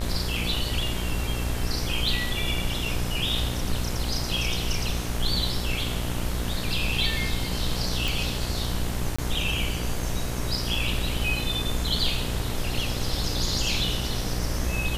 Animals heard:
Black-throated Blue Warbler, Chestnut-sided Warbler, Hermit Thrush, Ovenbird, Red-eyed Vireo, Wood Thrush